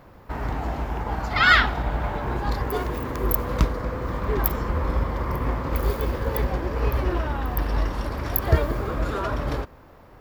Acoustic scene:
park